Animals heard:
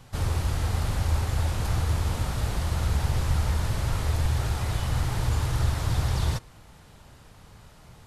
Ovenbird